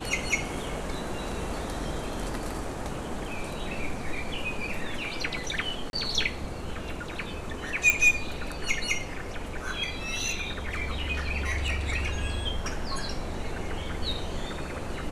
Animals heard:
Iiwi, Omao, Red-billed Leiothrix